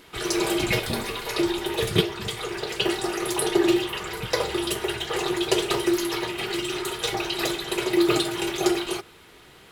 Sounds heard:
fill (with liquid), trickle and dribble, liquid, pour